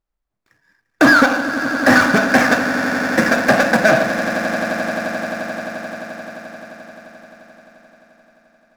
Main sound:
cough